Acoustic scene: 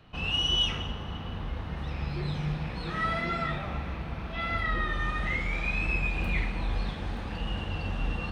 street